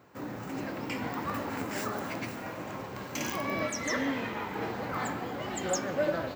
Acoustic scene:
park